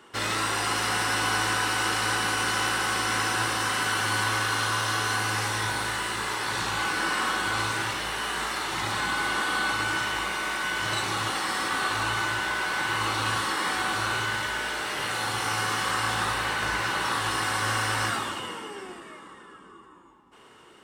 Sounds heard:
vacuum cleaner